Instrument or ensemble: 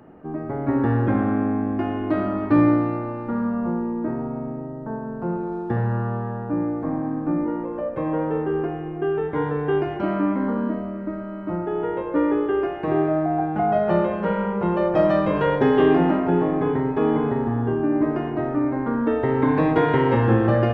solo piano